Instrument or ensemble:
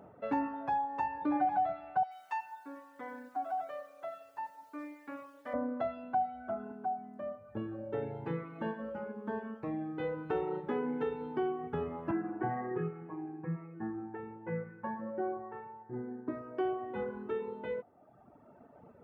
solo piano